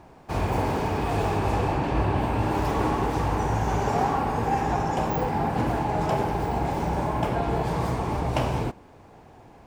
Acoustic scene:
subway station